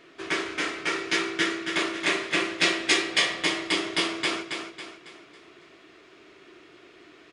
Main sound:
hammer